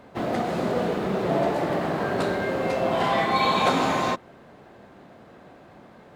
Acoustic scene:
subway station